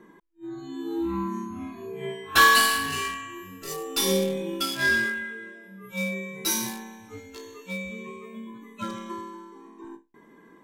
Granulated and comb filtered metallic hit
comb, grain